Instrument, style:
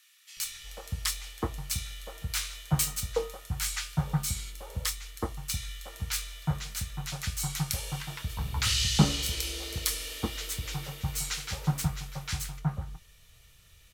drum kit, latin